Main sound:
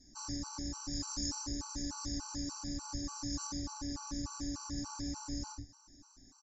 fan